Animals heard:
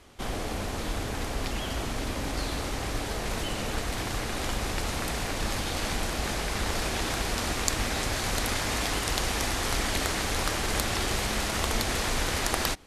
Red-eyed Vireo